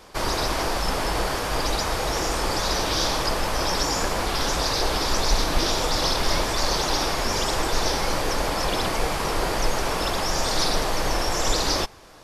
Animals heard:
Cabanis's Wren